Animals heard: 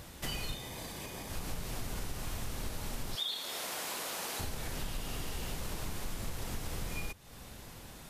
Blue-headed Vireo, Hermit Thrush, Red-winged Blackbird